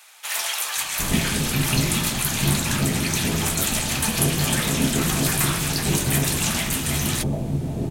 water run from tap faucet into large metal sink roomy
faucet, from, into, large, metal, run, sink, tap, water